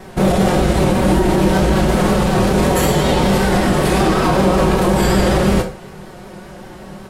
ambience Vienna Mitte shopping mall TheMall 2nd floor
Ambience recording of the 2nd floor in the shopping mall "The Mall" in Vienna, Austria.
Recorded with the Zoom H4n.